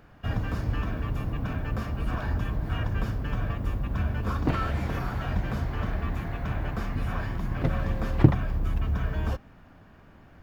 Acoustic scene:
car